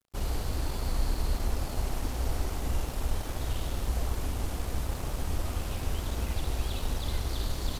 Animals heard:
Ovenbird, Pine Warbler, Red-eyed Vireo